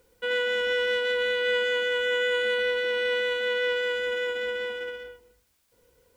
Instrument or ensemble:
viola